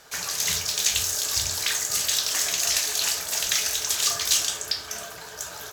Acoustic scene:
restroom